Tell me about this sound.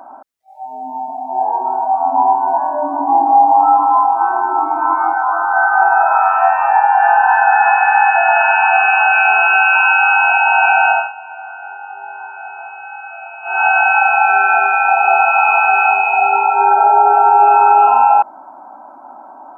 om-mani-padme hum
energy transfer ambient sound effect